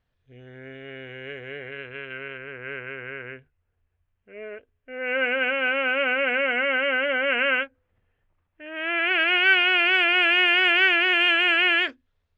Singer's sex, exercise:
male, long tones